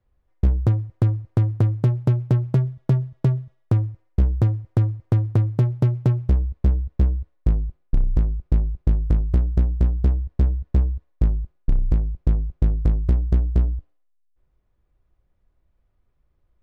This sound was created using "Sylenth1" synthesizer
BPM 128
4x4-Records, Bass, Deep, Donk, EDM, Electro, Future, House, Loop, Minimal, Stab, Sylenth1, Synth, Synthesizer, UK, Wobble